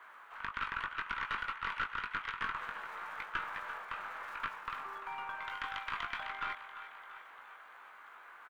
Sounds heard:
keyboard typing, phone ringing